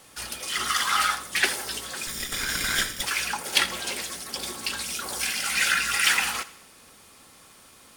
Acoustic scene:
kitchen